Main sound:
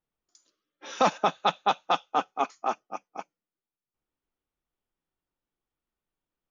laughter